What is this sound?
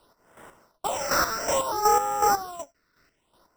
rubber chicken02
A toy rubber chicken
cartoony, honking